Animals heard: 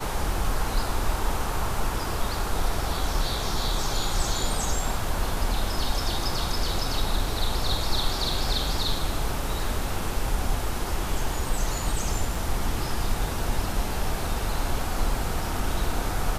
Blackburnian Warbler, Ovenbird, Red-eyed Vireo